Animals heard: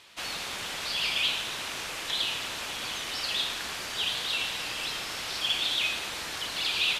Black-throated Green Warbler, Red-eyed Vireo